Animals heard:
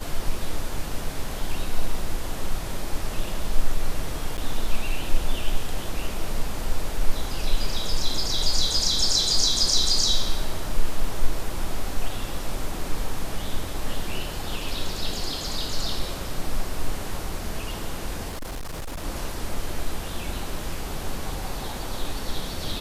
Ovenbird, Red-eyed Vireo, Scarlet Tanager